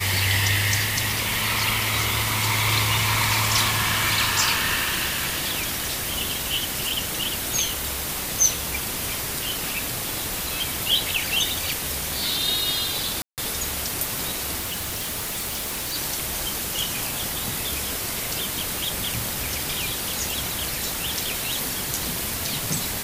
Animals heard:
Common Bulbul